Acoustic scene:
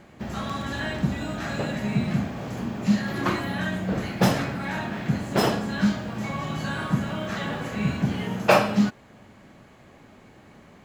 cafe